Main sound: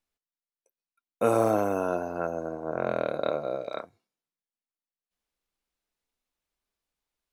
sigh